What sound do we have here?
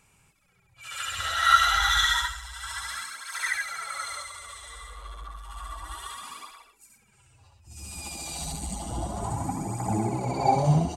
It is only fitting that it should be an "alien" sound.This sample was created in Ableton Live 7 using my own voice put through a series of VST plug-ins. I cannot be precise on the exact plug-ins used and their order or settings (sorry, did not make a note at the time!). But what I remember was that the sample was created during a session when I was using a plug-in setup comprising a vocoder, phaser and delay effect. I used a web mic to input sound into the computer running through the plug-ins with the sound being output through my Hi-Fi speakers to allow for a slight amount of feedback.I had to tweak the volume and mic placement to allow for a controlled amount of feedback through the system, but once that was done amazing sound effects where produced! Judge by yourself.Warning: this sound is REALLY creepy.
sci-fi, feedback, experimental, special-effects, alien, vocoder, fx, creepy, processed-voice, phaser, horror, scary